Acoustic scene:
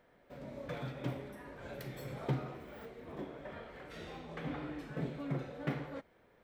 restaurant